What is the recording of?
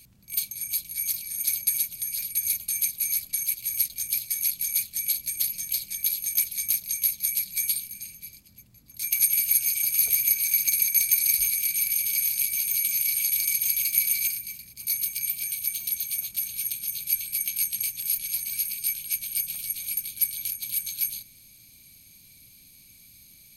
Sleigh Bells Shaking
Me shaking some sleigh bells at various speeds. Recorded at a Foley session at my sound design class with a TASCAM portable recorder.